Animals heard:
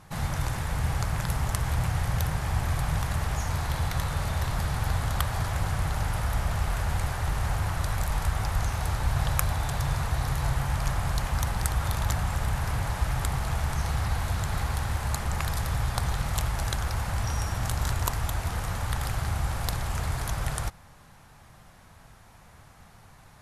Black-capped Chickadee, unidentified bird